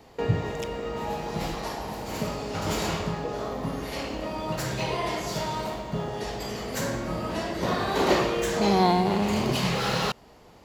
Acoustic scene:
cafe